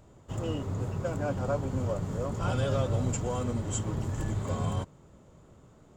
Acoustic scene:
car